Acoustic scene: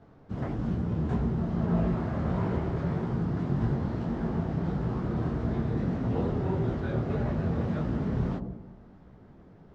subway